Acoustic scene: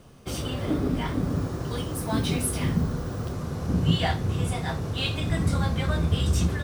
subway